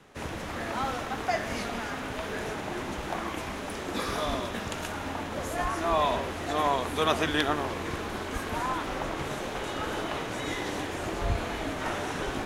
0403201224 via calzaioli
20 mar 2004 12:24 - Walking in via Calzaioli
(a large pedestrian street in the centre of Florence, Italy). Female
voice, male voice, different languages, horse-drawn cab, heels footsteps